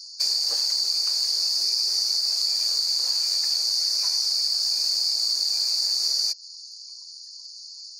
Recorded in the month of November in East India Village